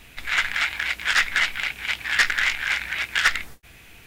Tape Pill Bottle 7
Lo-fi tape samples at your disposal.
lofi, collab-2, bottle, Jordan-Mills